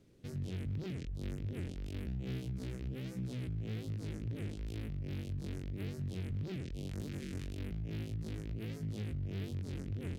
Just a little wobbly bass I came up with for Drum and Bass style of music at 170 BPM